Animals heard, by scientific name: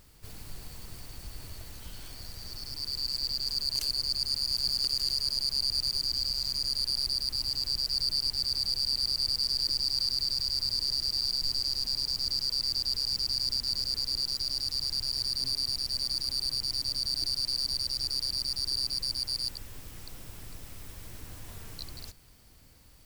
Pteronemobius lineolatus